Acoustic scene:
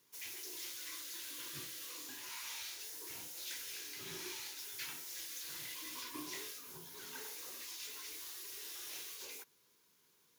restroom